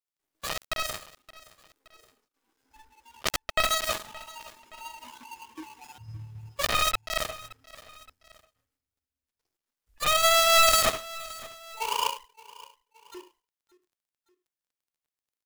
Cat Mew Compilation
Little kitten asking for attention meowing
meow-compillation, meow, cat, purred, miados, gato